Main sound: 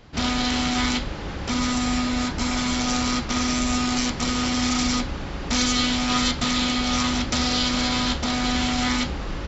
slide rail